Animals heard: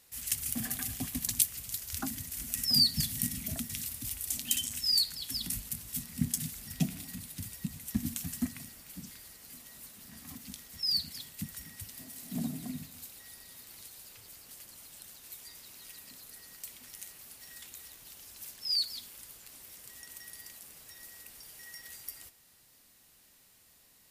Mocking Cliff-Chat